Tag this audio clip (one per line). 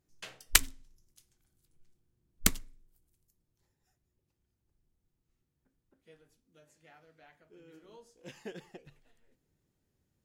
dead-season
zombie
splat
foley
blood
gore
flesh
horror